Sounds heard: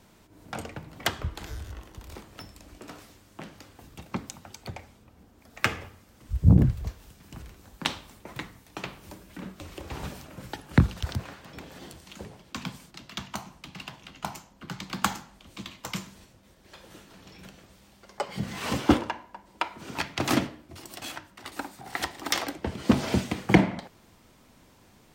door open close, footsteps, keyboard typing, wardrobe drawer open close